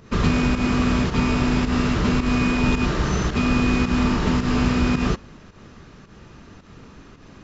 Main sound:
slide rail